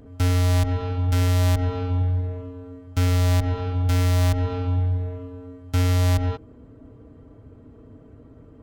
We've all been in the situation, where we needed a massive nuclear alarm sound effect. So I made one.
Please don't flag it as offensive. Yes it is a massive nuclear alarm!
alarm, alarms, blast, bomb, bombs, destruct, explosion, fx, game, games, gamesound, nuclear, nuke, nukeblast, plant, power, powerplant, self, selfdestruct, sfx, spaceship, warning, warnings